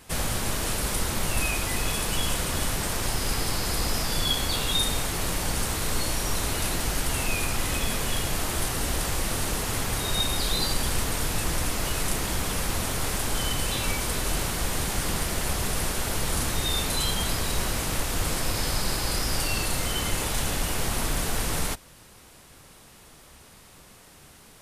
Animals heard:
Hermit Thrush, Orange-crowned Warbler